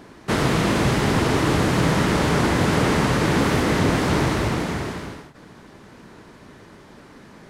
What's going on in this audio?
crickets-night-morocco-waves
Recorded ambiance for a surf movie I was producing in Morocco a few years ago. Recorded with H4N
nature, coast, seashore, wave, morocco, water, beach, crickets, africa, summer, sand, seaside, night, insects, waves, field-recording, ocean, shore, cicades, ambiance, relaxing, splashing, splash, ambient, sea, breaking-waves, surf